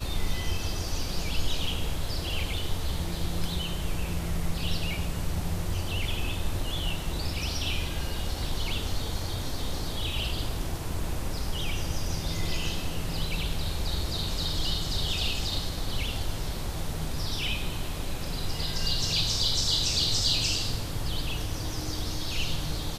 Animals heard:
Chestnut-sided Warbler, Ovenbird, Red-eyed Vireo, Wood Thrush